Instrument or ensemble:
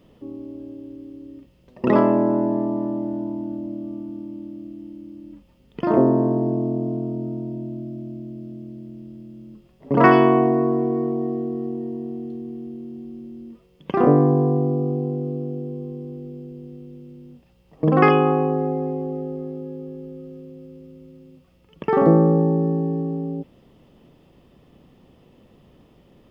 electric guitar